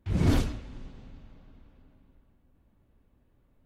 Dramatic Camera Zoom
Camera zoom sound for extra effects for your film.